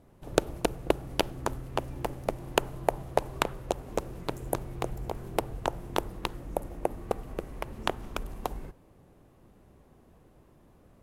sonicsnaps EBG 4
Steps.
Field recordings from Escola Basica Gualtar (Portugal) and its surroundings, made by pupils of 8 years old.
sonic-snap
Escola-Basica-Gualtar
Escola-Basica-Gualtar, sonic-snap